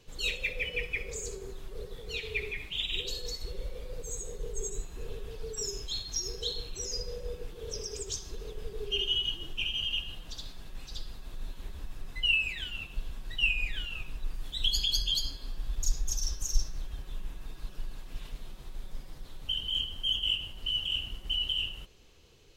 blackbird wood pigeon
A blackbird sings in my garden in the long hot English summer of 2006. A wood pigeon can be heard in the background. Minidisc recording.
pigeon, birdsong, atmosphere, wood, bird, ambience, blackbird, field-recording